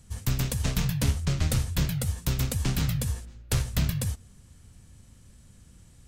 Dance Kit Sample
Dance hall music